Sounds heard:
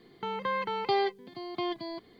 electric guitar, guitar, plucked string instrument, musical instrument, music